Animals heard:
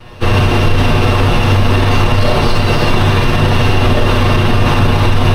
Cabanis's Ground-Sparrow